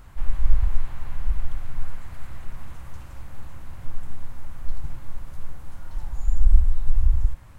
BGarden Aftern Jan 14
Recording of my garden midday. bird song, wind and some traffic noise.
This was recorded using a Tascam DR-40's internal microphones in A-B position.
outside, lawn, ambience, noise, traffic, ambient, birds, Back, garden, field-recording, nature